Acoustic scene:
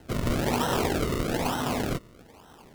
residential area